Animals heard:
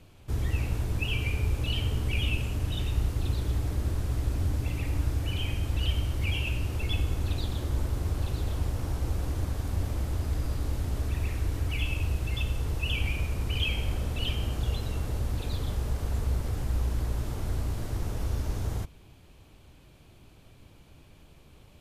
American Robin